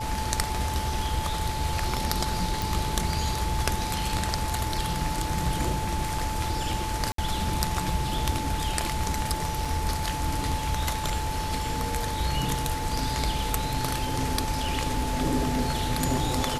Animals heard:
Eastern Wood-Pewee, Red-eyed Vireo, unidentified bird